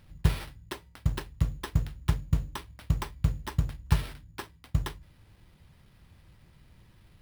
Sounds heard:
drum, drum kit, percussion, musical instrument, music